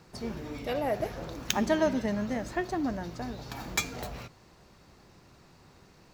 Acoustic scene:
restaurant